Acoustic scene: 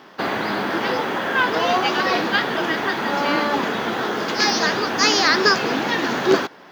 residential area